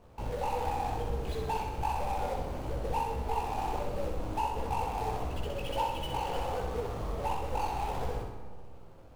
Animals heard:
Common Bulbul, Red-eyed Dove